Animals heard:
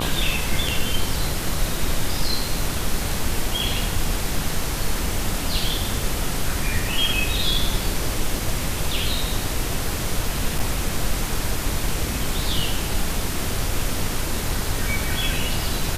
Blue-headed Vireo, Hermit Thrush